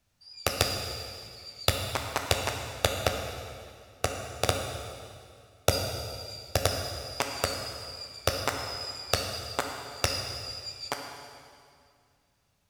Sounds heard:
fireworks, explosion